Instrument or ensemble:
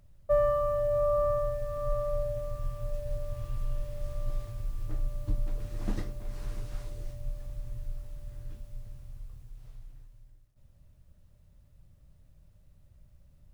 grand piano